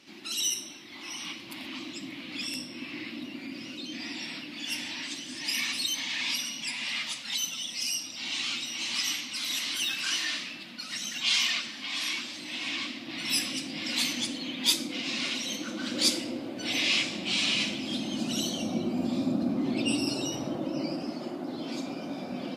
A sound of bird tweets and chirps.
Bird, Chirp, Tweet